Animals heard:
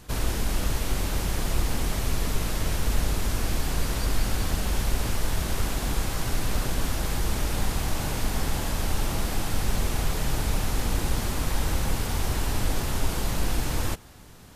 Yellow-rumped Warbler